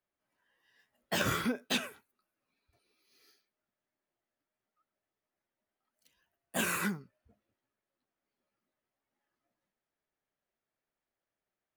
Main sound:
cough